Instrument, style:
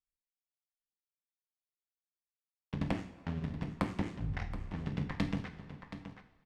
drum kit, pop